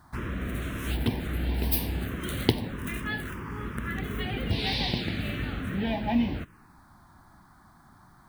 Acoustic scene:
park